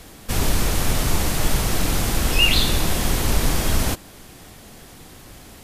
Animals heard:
Blue-headed Vireo